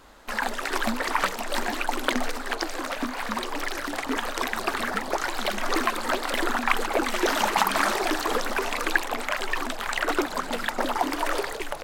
a log in a river
A fast-moving stream flows around a log moving up and down in the water.
Recorded with an AT4021 mic into a modified Marantz PMD661.
wilderness, water, flow, liquid, gurgle, ambient, outside, field-recording, nature, river, stream